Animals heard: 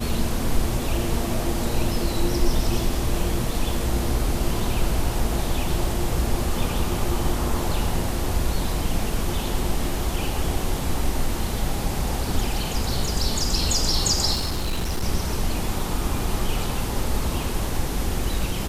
Black-throated Blue Warbler, Ovenbird, Red-eyed Vireo